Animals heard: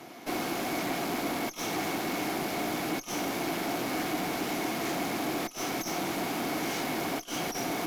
Red Squirrel